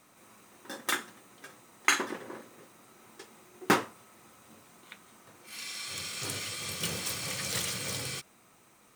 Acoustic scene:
kitchen